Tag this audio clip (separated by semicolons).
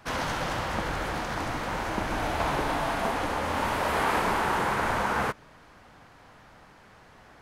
night; city; atmosphere; ambient; urban; Japan; japanese; walking; evening; street; cars; field-recording; ambiance; exploring; tourism; ambience; city-noise; Tokyo; traffic